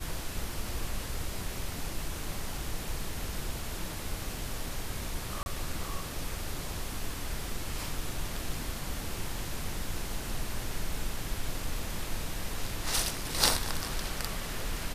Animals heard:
Common Raven